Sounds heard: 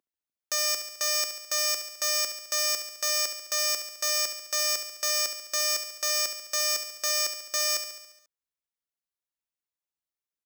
alarm